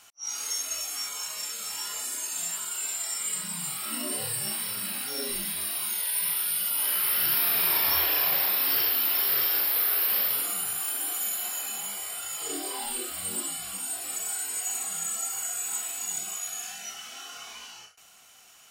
Long spacey metallic processed breath sound with active spectral envelope.